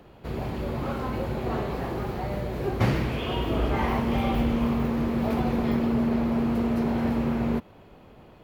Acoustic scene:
subway station